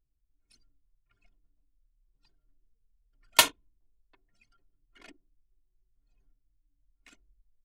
metal heavy dungeon prison door hatch open close slide squeak various int perspective on offmic +bg voices Logandan hostel kitchen
close, door, hatch, heavy, open, squeak